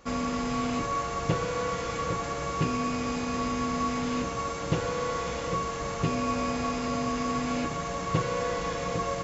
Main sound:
slide rail